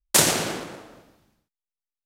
Impulse response of Liverpool Philharmonic Hall.
Liverpool Philharmonic